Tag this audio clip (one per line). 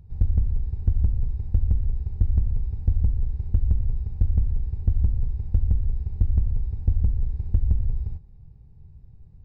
heart
heartbeat
body